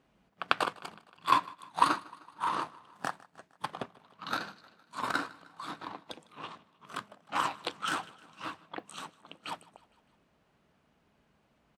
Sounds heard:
chewing and mastication